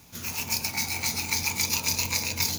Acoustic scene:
restroom